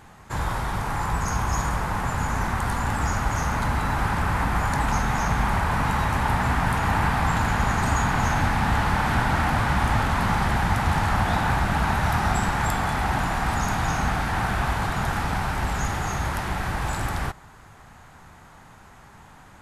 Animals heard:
Black-capped Chickadee